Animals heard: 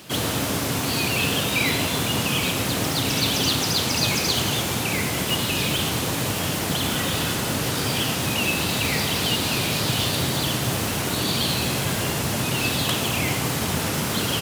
American Robin, Eastern Wood pewee, Ovenbird, Red-eyed Vireo